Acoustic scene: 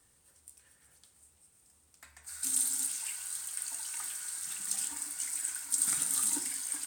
restroom